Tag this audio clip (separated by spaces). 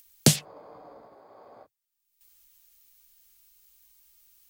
drum experimental hits idm kit noise samples sounds techno